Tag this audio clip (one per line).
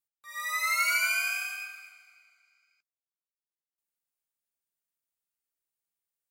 effect
gameaudio
sfx
sound-design
soundeffects